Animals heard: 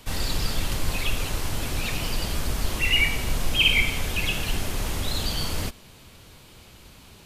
American Robin, Red-eyed Vireo